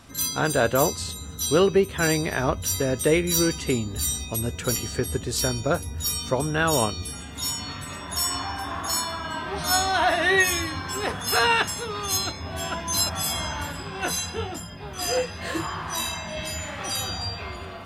includes tracks from: